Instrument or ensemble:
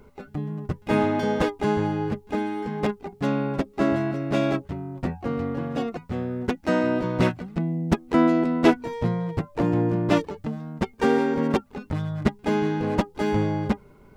acoustic guitar